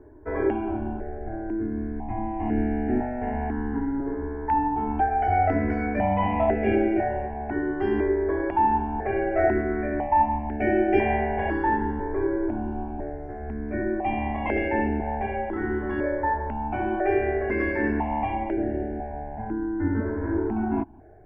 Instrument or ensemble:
solo piano